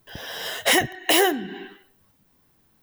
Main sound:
throat clearing